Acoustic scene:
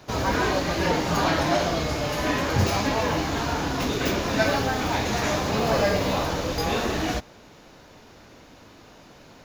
crowded indoor